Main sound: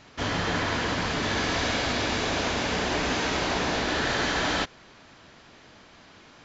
fan